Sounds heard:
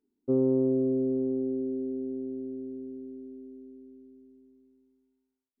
bass guitar, guitar, plucked string instrument, musical instrument, music